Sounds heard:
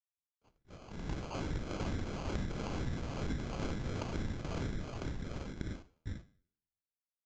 applause, human group actions